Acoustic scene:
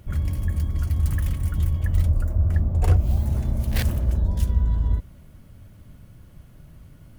car